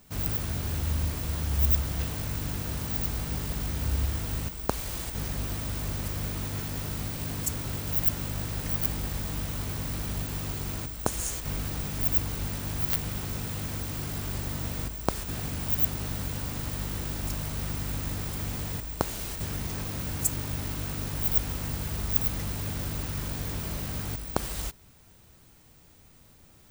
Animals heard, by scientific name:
Incertana incerta